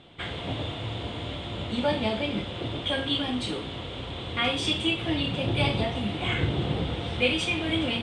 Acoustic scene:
subway